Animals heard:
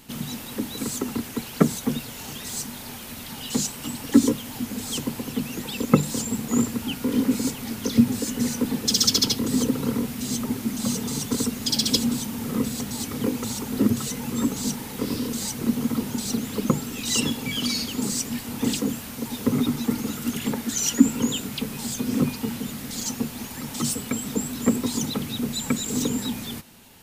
Mariqua Sunbird, Scarlet-chested Sunbird, White-headed Buffalo-Weaver